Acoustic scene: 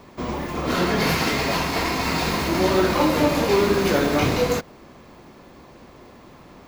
crowded indoor